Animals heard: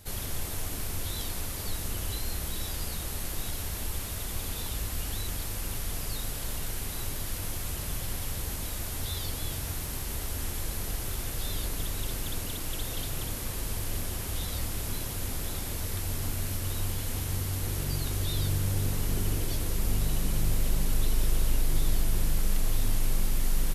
Hawaii Amakihi